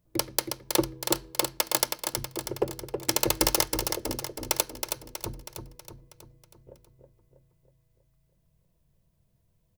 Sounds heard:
clock, mechanisms